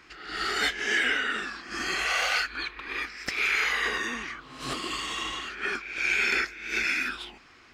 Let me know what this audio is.
Demon Ghost Speaking 1
Recording of me speaking gibberish that has been highly altered to sound like a demon "speaking".
demon, devil, evil, ghost, ghostly, gibberish, language, nightmare, paranormal, sinister, snarl, snarling, speak, speaking, spectre, words